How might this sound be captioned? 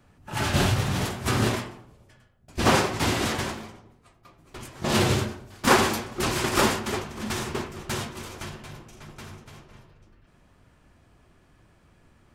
Metal,Rattle,Ambient
A great layer! With a bit of processing this file can satisfy any number of rattle-layer needs.
I also always love to hear about how it was used!